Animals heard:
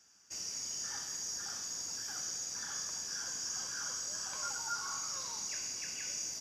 Buff-breasted Wren, Pale-vented Pigeon